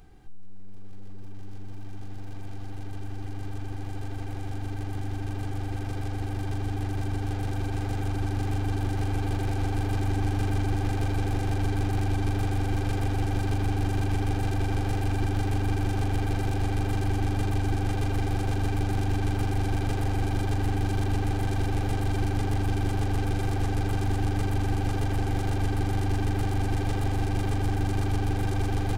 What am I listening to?
precession demo 4
60 seconds drone made with "precession", a drone generator I'm building with reaktor.